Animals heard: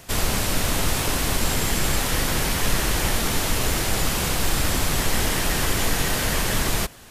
Golden-crowned Kinglet, Steller's Jay